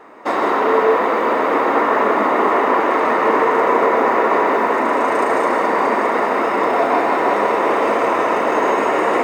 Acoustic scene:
street